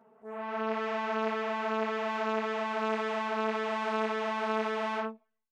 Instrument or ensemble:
trombone